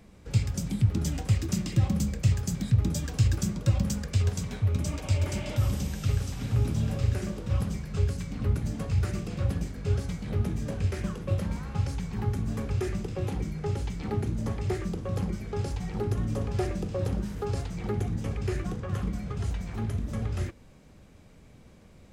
Musikmesse 2011 Walkaround
Binaural recording during a short walk-around at Musikmesse 2011. Recording chain - Panasonic wm-61a capsules - Edirol R09-HR recorder.
binaural, crowd, live, music, musikmesse, trade-show